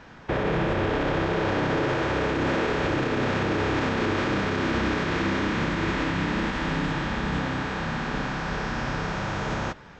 Dark ambient drone created from abstract wallpaper using SonicPhoto Gold.
img2snd, atmosphere, sonification, drone, dare-22, dark, ambient